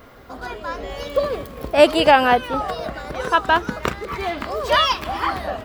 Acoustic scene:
park